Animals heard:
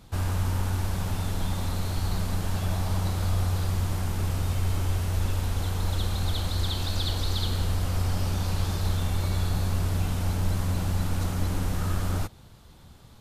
American Crow, Black-throated Blue Warbler, Ovenbird